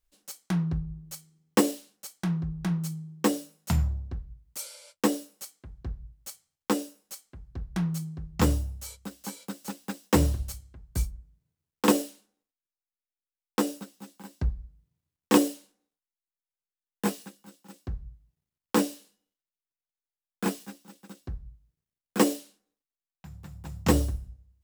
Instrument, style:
drum kit, rock